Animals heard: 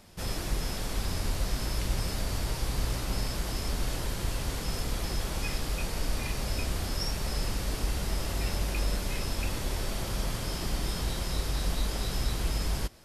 Tropical Kingbird